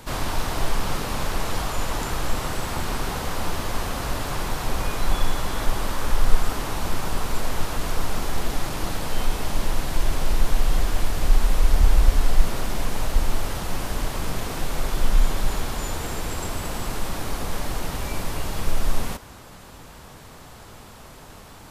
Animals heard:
Golden-crowned Kinglet, Hermit Thrush